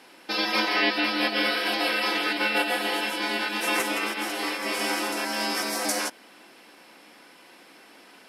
pipe resonator reverb granular-synthesis processed-sound sound-effect